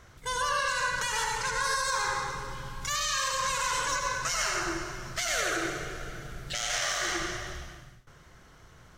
Master Kazooist Cartoon Kevin getting very forceful in front of a cheap Radio Shack clipon condenser with Cooledit effects.
free, improv, kazoo, sample, sound